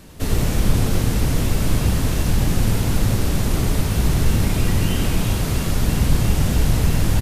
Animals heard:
Red-breasted Nuthatch, Swainson's Thrush